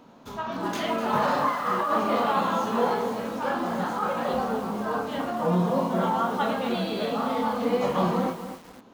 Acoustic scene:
crowded indoor